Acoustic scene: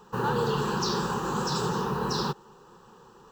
residential area